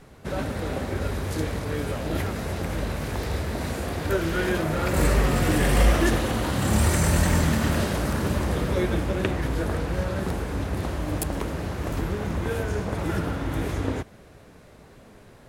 Moscow, downtown, november 2007. A street ambience with pedestrians walking by, cars passing slow. Near Red Square.
Nevaton MK47 and Sound Devices 744t.